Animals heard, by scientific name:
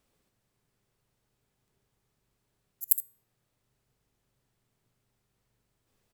Eupholidoptera latens